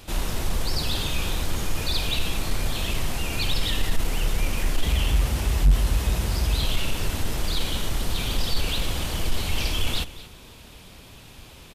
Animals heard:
Red-eyed Vireo, Rose-breasted Grosbeak